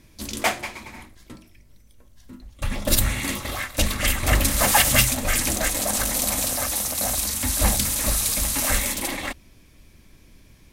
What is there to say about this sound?
water faucet is coughing
the sound of air coming out of the faucet.
Used recorder Taskam DR-05.
The record was not edited in soft.
tap, faucet, pipe, water, coughing